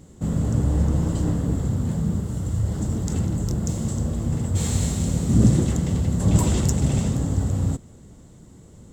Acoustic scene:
bus